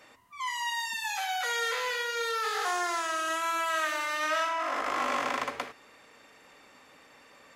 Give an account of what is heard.
Series of squeaky doors. Some in a big room, some in a smaller room. Some are a bit hissy, sorry.